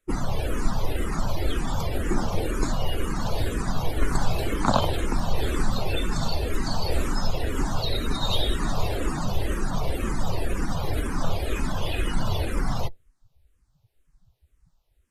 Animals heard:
Swainson's Thrush, Winter Wren